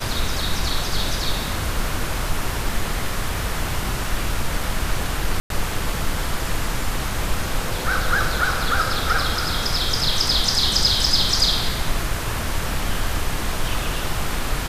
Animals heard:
American Crow, Ovenbird